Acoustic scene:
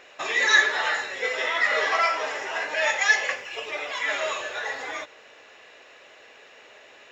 crowded indoor